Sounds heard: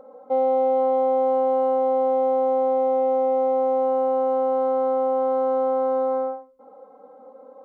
wind instrument and woodwind instrument, musical instrument, music